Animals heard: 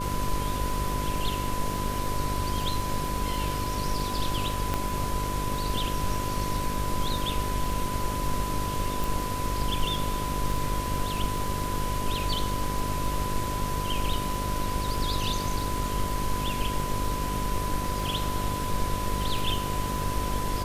Chestnut-sided Warbler, Ovenbird, Red-eyed Vireo, Yellow-bellied Sapsucker